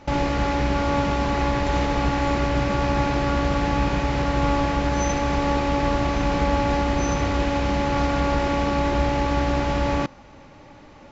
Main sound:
fan